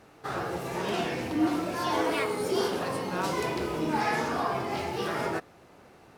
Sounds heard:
male speech and man speaking, chatter, child speech and kid speaking, conversation, laughter, speech, human voice, human group actions